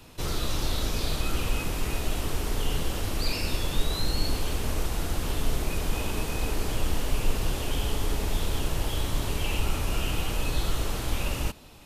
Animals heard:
American Crow, Eastern Wood pewee, Ovenbird, Red-eyed Vireo, Scarlet Tanager, Tufted Titmouse